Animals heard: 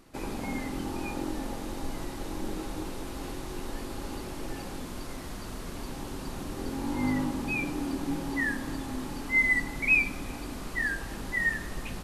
Yellow-backed Oriole